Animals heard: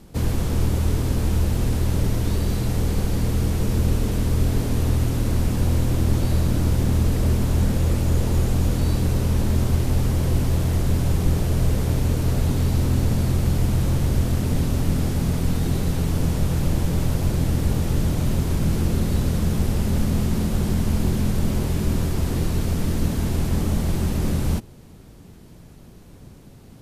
Black-and-white Warbler, Hermit Thrush